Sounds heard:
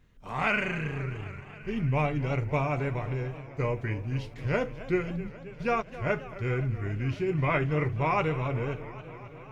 singing, human voice